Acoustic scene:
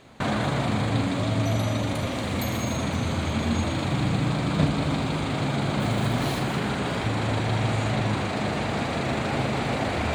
street